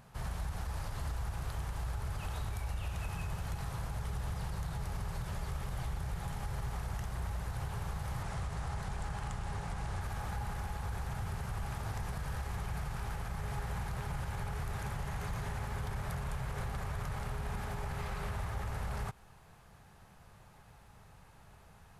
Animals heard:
Baltimore Oriole